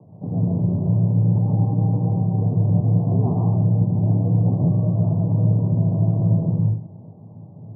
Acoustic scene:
car